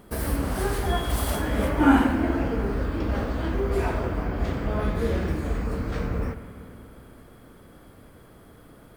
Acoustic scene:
subway station